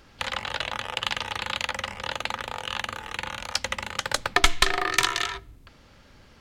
Ruletti pyörii muutaman kerran. Lähiääni.
Paikka/Place: Suomi / Finland / Helsinki, RAY
Aika/Date: 19.10.1987